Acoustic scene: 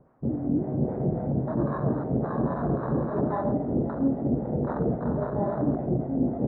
subway station